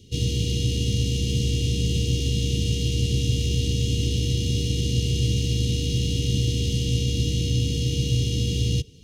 002 - CPU Fan 2.L
This is the noise of my PC AMD FX6300 on hard work load.